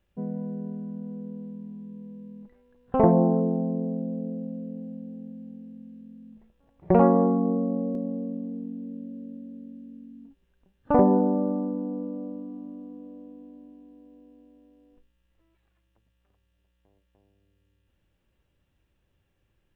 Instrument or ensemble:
electric guitar